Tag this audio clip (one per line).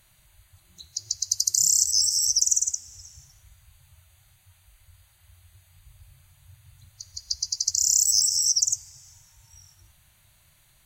field-recording
nature
south-spain
birds